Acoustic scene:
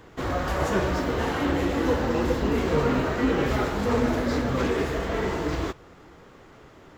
crowded indoor